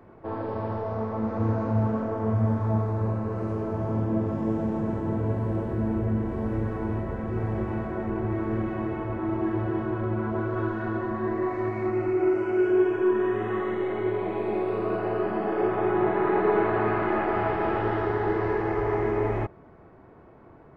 Soundscape produced from one looped sample in Metasynth.
atmosphere, metasynth, atmos, ambient, pad, soundscape, drone